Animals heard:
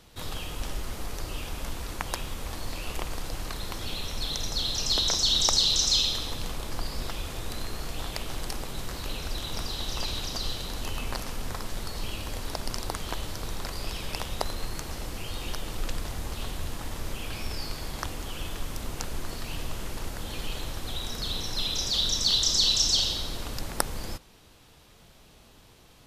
Eastern Wood pewee, Ovenbird, Red-eyed Vireo